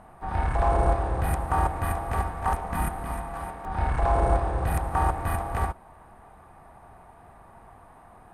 One shots and stabs for techno experimental or electronic sounds. Some loops some sound shots.